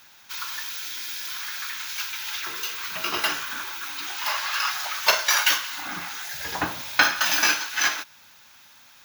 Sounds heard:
cutlery dishes, running water